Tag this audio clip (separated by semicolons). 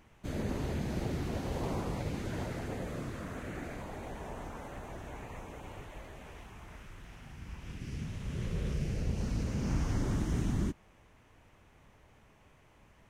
ocean; waves; field-recording; water